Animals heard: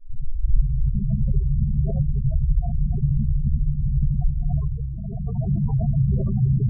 Canada Goose